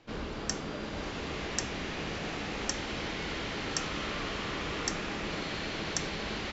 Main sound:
valve